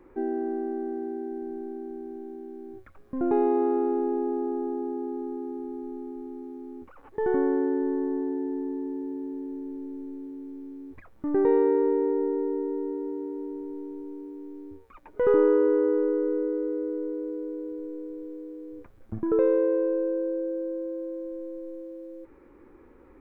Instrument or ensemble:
electric guitar